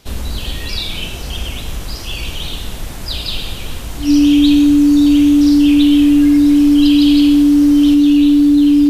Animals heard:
Black-throated Blue Warbler, Red-eyed Vireo